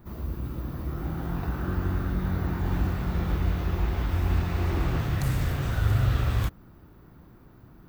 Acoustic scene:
residential area